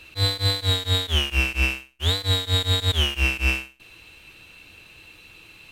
High Resonance Bass Pattern 2
130bpm, dark-bass, bassline, ni-massive, bass-synthesis, sub, funky, wobble, bass